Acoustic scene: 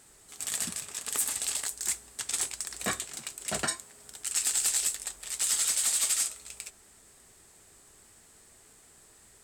kitchen